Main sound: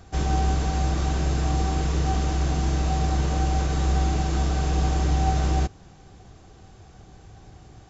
fan